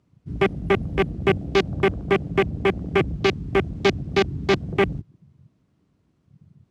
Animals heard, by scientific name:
Kikihia muta